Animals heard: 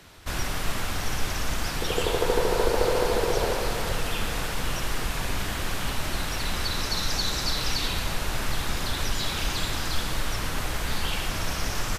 Northern Parula, Ovenbird, Pileated Woodpecker, Red-eyed Vireo